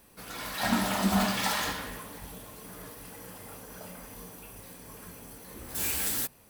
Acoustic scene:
restroom